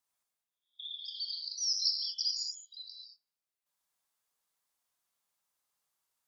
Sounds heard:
bird, wild animals, animal